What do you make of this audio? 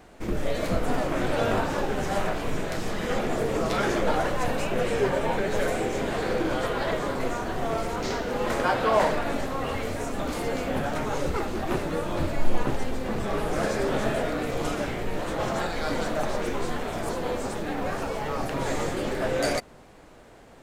Crowd in a bar (LCR)
Crowd in a bar (LCR recording)